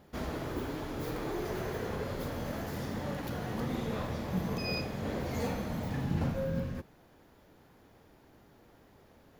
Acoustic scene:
elevator